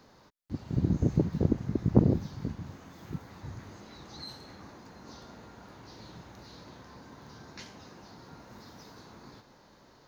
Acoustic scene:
park